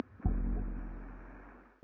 low thump
A low booming bass hit. Started life as a drop of water. Everything went downhill from there.
bass, beat, boom, deep, drip, drum, hit, kick, low, percussion, rumble, sub, thump